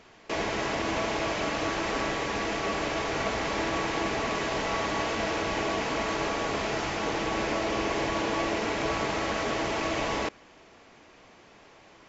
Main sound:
fan